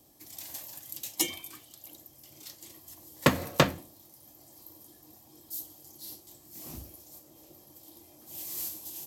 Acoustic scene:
kitchen